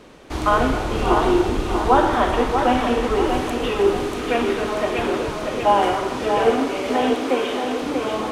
German Train Station Ambience
Background ambience of a German Train Station. Some announcements are being made (German and English), trains are arriving and leaving, a few people are talking and a drunk socker fan with a megaphone is bawling about football songs.
Loudspeaker, Depot, Station, Fan, Football, Train, Megaphone, Rail, Platform, Socker, Engine, Railroad, Announcement, Singing, Railway, Tracks